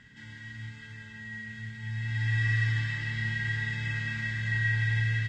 PsicoSphere NINA 1
it is a psicosphere sound designed by me, made by processing an audio recorded from blowing in a glass bottle. I think it came out an interesting result, specially if you want to create a dramatic atmosphere. Enjoy!
FX, abstract, effect, psico, sound-design, soundFX, sounddesign, soundeffect, texture